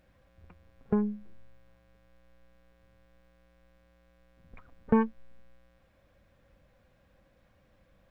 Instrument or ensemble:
electric guitar